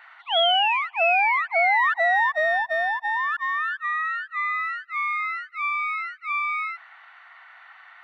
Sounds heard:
animal